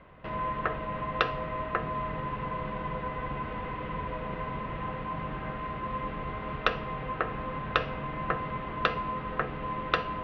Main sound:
valve